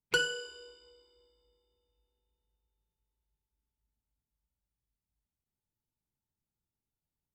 srhoenhut mfp B
A single note played on a Srhoenhut My First Piano. The sample name will let you know the note being played. Recorded with a Sennheiser 8060 into a modified Marantz PMD661.
children, funny, my-first-piano, note, one-shot, piano, sample, srhoenhut, toy